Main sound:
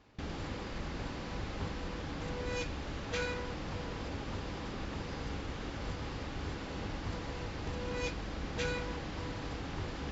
slide rail